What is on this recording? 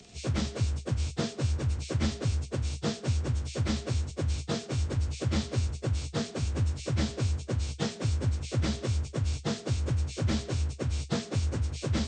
Samsara EKD was used for the kick, sent through EQ and a couple of distortion plugins.
Black Noh Snare was used for the snare, with a resonator and reverb placed on top of it, as well as EQ and compression.
HCX was used for the hihats, with one EQ plugin placed on it.
The master channel got brickwalled (or bricked) using CompressiveCM vst.